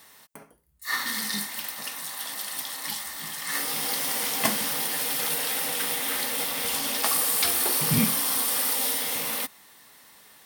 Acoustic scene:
restroom